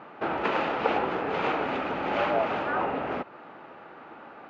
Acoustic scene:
residential area